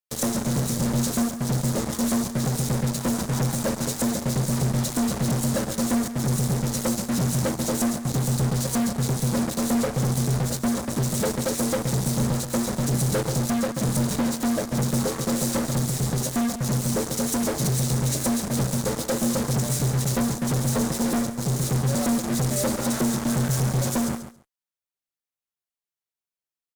Garifuna Drumming 2, Placencia, Belize